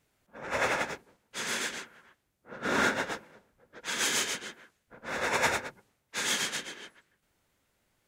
Male Breath Scared Frozen Loop Stereo
Scared or Frozen Breath of a Human (Loop, Male).
Gears: Rode NT4